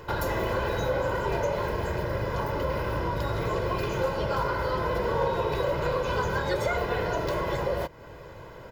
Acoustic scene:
subway station